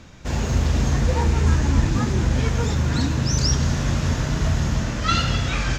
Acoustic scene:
residential area